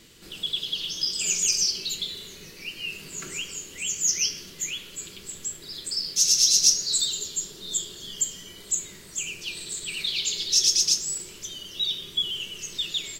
woodland birdies
Rendered completely useless due to the BA Dallas to Heathrow flight constantly in the background. If you were on that flight, I hope the seatbelt sign was on and you were busting for the loo. Grrrr!
birdsong, field-recording, ambience